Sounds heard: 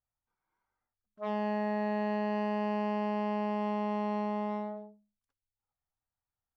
wind instrument and woodwind instrument, musical instrument, music